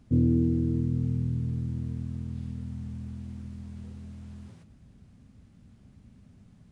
flo x regis cb E1
E1 on my friend Regis Nesti's contrabass, recorded with an iphone.
contrabass, contrebasse, doublebass, iphone-recording, upright-bass